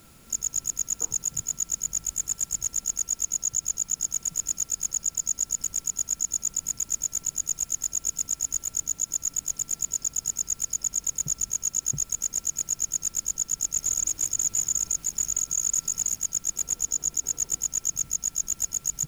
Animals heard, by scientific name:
Gryllodes sigillatus